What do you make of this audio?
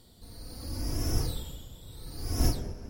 hmmmm, pulse wave setting..... and envelope's. w00t.
space, flyby, whoosh, synth, micron, sfx